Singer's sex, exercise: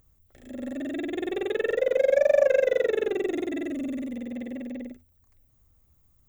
female, scales